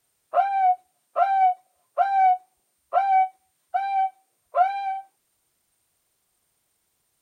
Different examples of a samba batucada instrument, making typical sqeaking sounds. Marantz PMD 671, OKM binaural or Vivanco EM35.
samba, rhythm, drum, groove, pattern, percussion, brazil